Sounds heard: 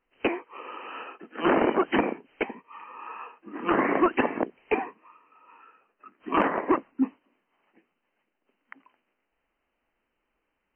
cough, respiratory sounds